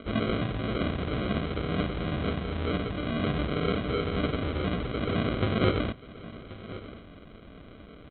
120909-1049-FG-TdS-Kleinmesse
Recordings of a fairground in a small town in Germany, starting the day's business.
Wide angle shot of the fairground, somewhat later. All the rides are working, some early customers are milling around, you can hear German "Schlager"-music playing and a spooky voice beckoning people to the haunted house ride.
Recorded with a Zoom H2, mics set at 90° dispersion.